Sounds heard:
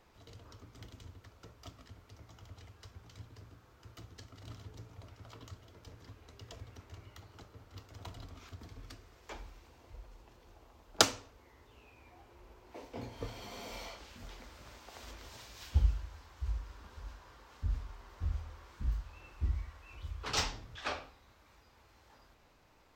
door open close, footsteps, keyboard typing, light switch